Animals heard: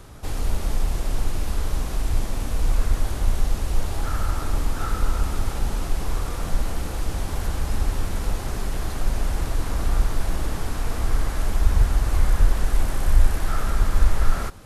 American Crow